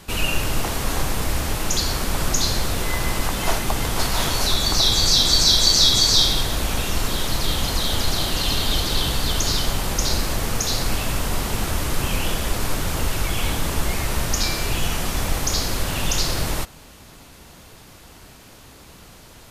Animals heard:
Hermit Thrush, Least Flycatcher, Ovenbird, Red-eyed Vireo